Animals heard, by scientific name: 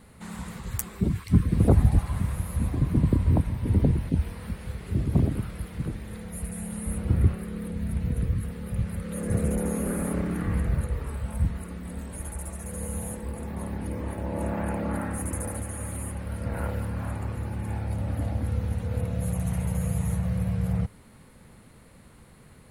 Pauropsalta mneme